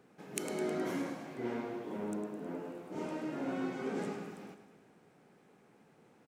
ljubljana bytheriver
I was walking by the Ljubljanica river, near the Butcher's bridge, in Ljubljana when I heard a band playing. They were in a boat going down the river. I approached to see and hear better.
walking, marching-band, river, ljubljana, field-recording